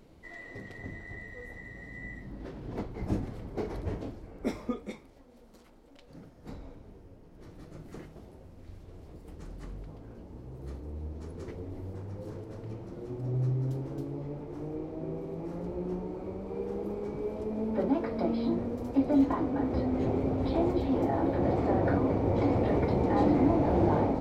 130405 london victoriatubestation traininterior
interior atmo of train leaving the victoria tube station in london, heading to green park.
recorded with a zoom h-2, mics set to 90° dispersion.
underground, london, train, tube, station, field-recording, transport, public, commuter